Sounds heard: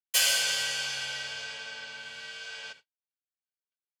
hi-hat, cymbal, percussion, musical instrument, music